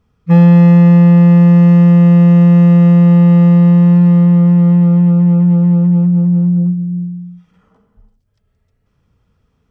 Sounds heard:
wind instrument and woodwind instrument, musical instrument, music